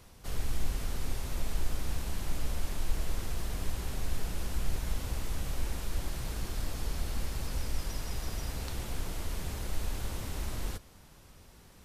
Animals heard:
Dark-eyed Junco, Yellow-rumped Warbler